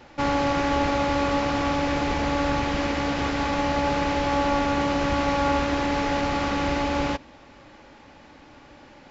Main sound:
fan